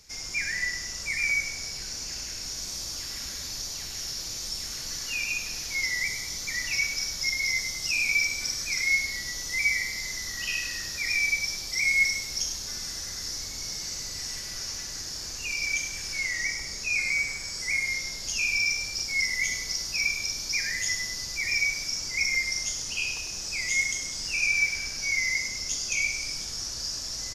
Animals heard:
Black-faced Antthrush, Buff-breasted Wren, Hauxwell's Thrush